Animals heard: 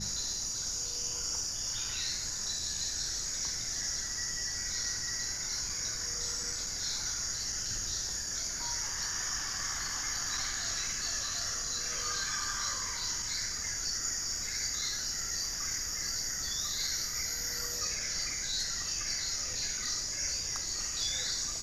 Black-fronted Nunbird, Rufous-fronted Antthrush, unidentified bird